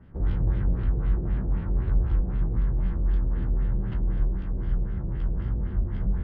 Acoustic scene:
car